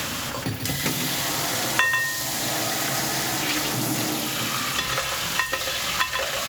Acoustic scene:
kitchen